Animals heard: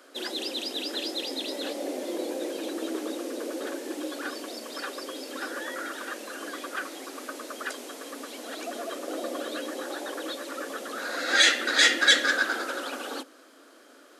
Erckel's Francolin, Hawaii Amakihi